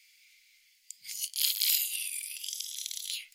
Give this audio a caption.
Part of the sounds being used in The Lingering video game coming soon to PC. Created using Audacity and raw voice recording.